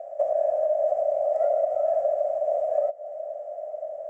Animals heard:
Canada Goose